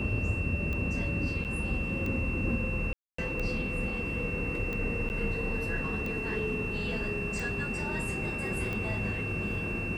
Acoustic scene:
subway